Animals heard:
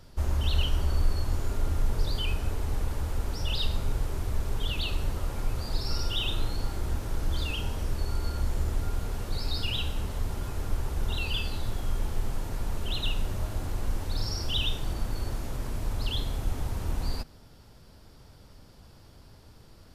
Black-throated Green Warbler, Eastern Wood pewee, Red-eyed Vireo